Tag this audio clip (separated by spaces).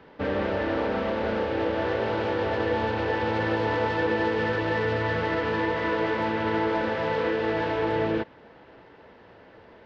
ambience dark pad drone atmosphere sfx epic fx space soundscape melancholic science-fiction ambient deep cosmos sci-fi